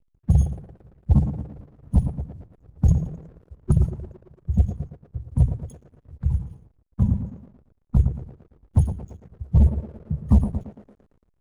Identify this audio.
Godwalking [SLOW]
Horror, Terror, Halloween, Freaky, Atmosphere, Evil, Scary